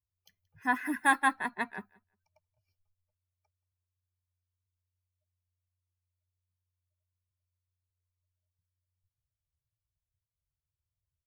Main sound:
laughter